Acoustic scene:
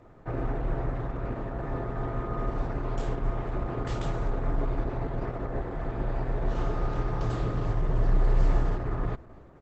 elevator